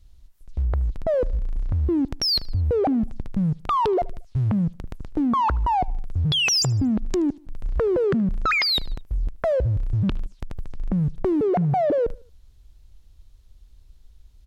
MS10-rhythmic toms clicks
Korg MS04 modulating a MS10.
MS04, analog, Korg, synthesizer